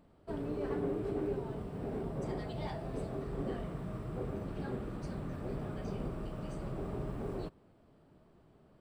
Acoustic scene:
subway